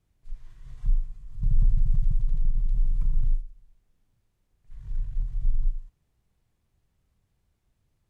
rustle.box-growl 10
recordings of various rustling sounds with a stereo Audio Technica 853A
bass, box, cardboard, deep, growl, low, rustle